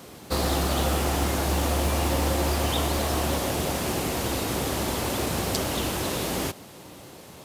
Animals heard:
Black-throated Blue Warbler, Red-eyed Vireo